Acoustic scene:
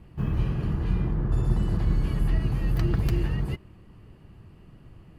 car